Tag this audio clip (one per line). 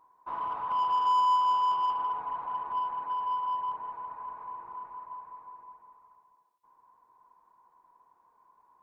1000hz
1kHz
beep
echo
electronic
ping
reverb
reverberant
reverberating
signal
sonar
submarine
underwater